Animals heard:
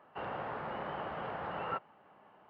Canada Goose